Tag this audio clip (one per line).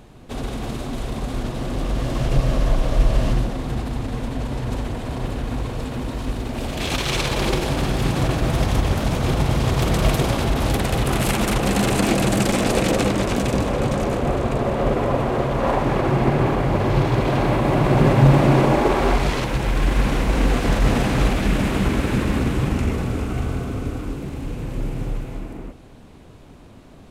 cleaning
clean
Car
washing
wash